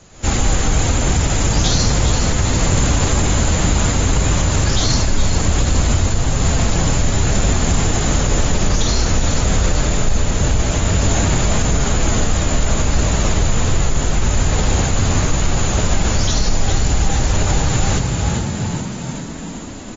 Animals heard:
Cabanis's Wren